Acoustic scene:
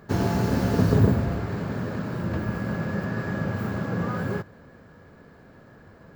subway